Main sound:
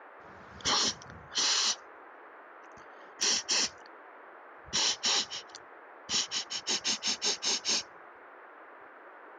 sniff